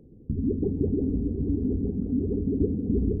bubbles.deep.loop
Low-pass filter applied to the sound of bubbles.
deep, water, loop, underwater, bubble